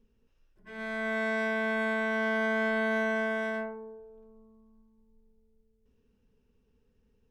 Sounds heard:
bowed string instrument, musical instrument, music